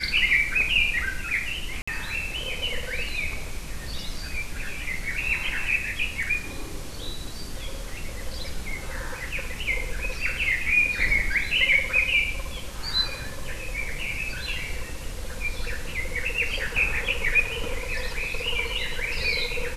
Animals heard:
Hawaii Akepa, Hawaii Creeper, Red-billed Leiothrix